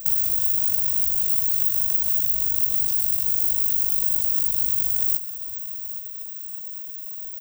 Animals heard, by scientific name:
Antaxius spinibrachius